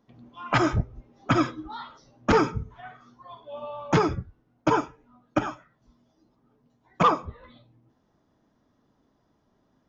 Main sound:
cough